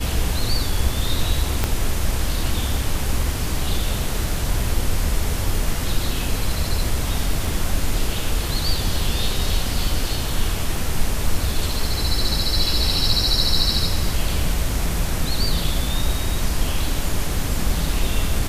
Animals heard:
Eastern Wood pewee, Ovenbird, Pine Warbler, Red-eyed Vireo